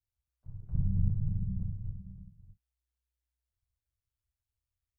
thunder edit
Thunderous rumbling for a storm in a game environment
nature, game, storm, environment, rumbling, thunder